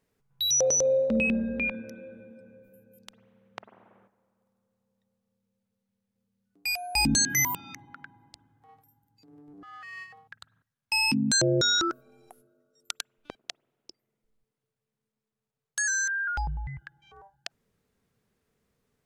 A recording I made with VCV Rack.
aleatoric, digital, percussion, percussive, random, randomness, sparse, synth, synthesizer